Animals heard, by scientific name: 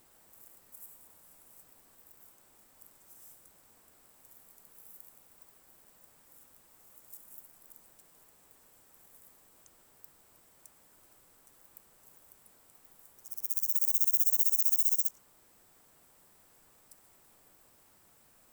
Omocestus antigai